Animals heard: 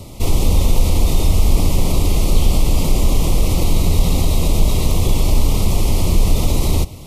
Winter Wren